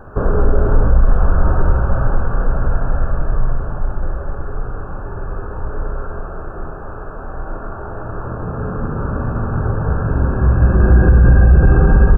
soundscape made from slowed down audio. perfect as sound bed for spooky scenes. extra eq might be recommendable because right now it has quite some low end.
creepy, haunted-house, horror, ghost, halloween, soundscape, spooky, scary